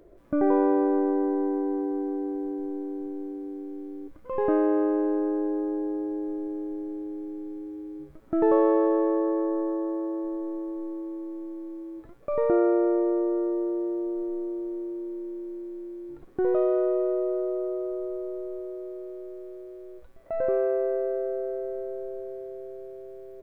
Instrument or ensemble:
electric guitar